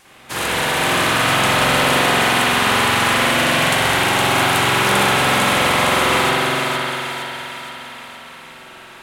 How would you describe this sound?
storm, rain on windowsill, thunder